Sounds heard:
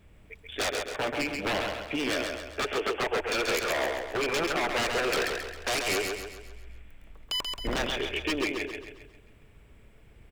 telephone, alarm